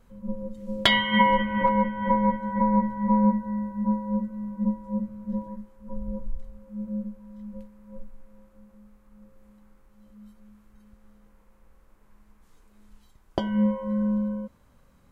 Hit metal pan cover bell vibration deep 2
Beating metal pan's cover with a wooden stick. Very similar with the bell sound. Long, bright and clear sound. Recorded on Zoom H6's shotgun mic.
Pan, bell, metal